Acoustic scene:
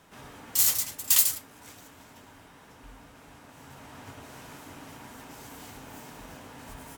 kitchen